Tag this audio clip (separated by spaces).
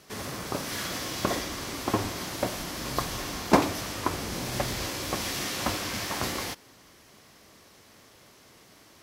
berlin car cars conveyor device escalator metro moving s-bahn staircase subway transport transportation urban